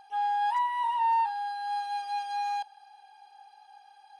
flute-sample
A few notes from a flute; rich harmonics